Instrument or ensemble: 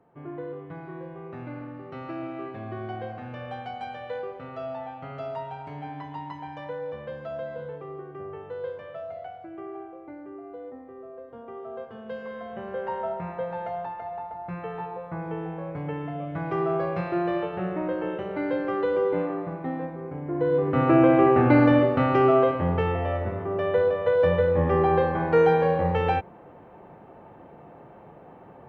solo piano